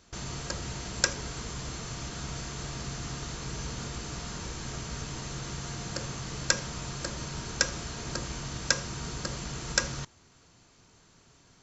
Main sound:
valve